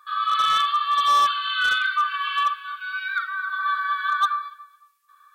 deafen effect
HOW TO MAKE THIS EFFECT:
1. Open a sound in editor (e.g. Audacity)
2. Clone it
3. Take a original or a copy and change the rate (both speed and height) up - use full octaves (@ Audacity: 100%, 300%, 700%, 1500%, 3100%, etc - it depends on basic length of the sound and just try, try, try ;-))
4. Change the rate back (@ Audacity: -50%, -75%, -87.5%, -93.75%, -96.875% etc)
5. Mirror the one vertically. Probably you know - if two sounds are the same, you won't hear anything. But after above changes, you have two similar and NOT same sounds.
5.5 ;-): After the mixmaking, you have that layer of sound which was lost before (when you'd been increasing the rate). Final result is always subtraction and this is our "deafen" piece.
6. Enjoy!